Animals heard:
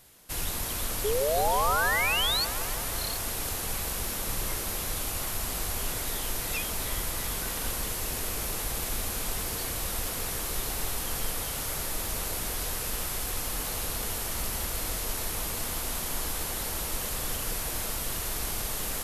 Eurasian Skylark